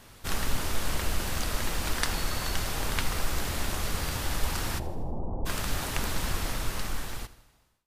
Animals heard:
Black-throated Green Warbler